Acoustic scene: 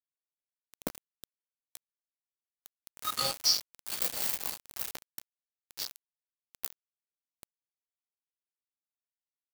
elevator